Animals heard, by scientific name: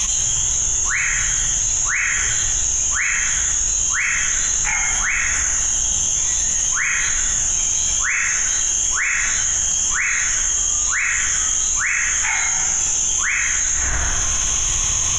Leptodactylus fuscus, Scinax fuscovarius